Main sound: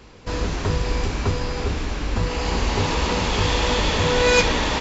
slide rail